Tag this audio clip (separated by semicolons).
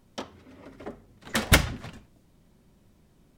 Wooden; Close; shut; Heavy